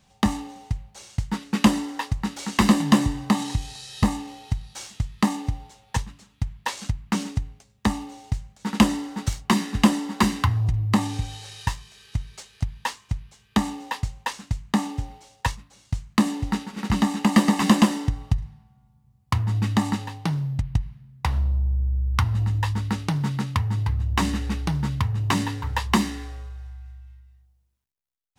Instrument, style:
drum kit, reggae